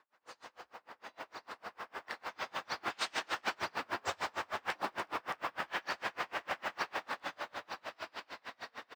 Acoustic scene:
residential area